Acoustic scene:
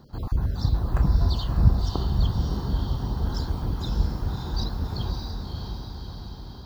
park